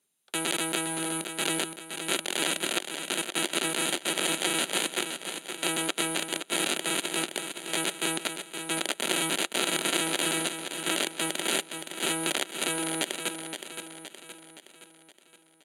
Glitching, Stylophone, A
Raw audio of a glitching stylophone. This effect is caused by lightly scraping the metal stylus over the keys (as opposed to forcefully pressing the stylus). This confuses the connection, causing a spontaneous glitching as the device struggles to decide whether the key is pressed or not.
An example of how you might credit is by putting this in the description/credits:
The sound was recorded using a "H4n Pro Zoom recorder" on 2nd November 2017.
glitch, stylophone, synthesizer, glitching, synthesiser